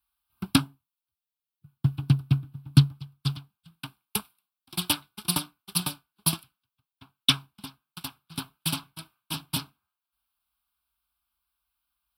elastic foley 1 irakaz
Me plucking elastic
foley, elastic, pluck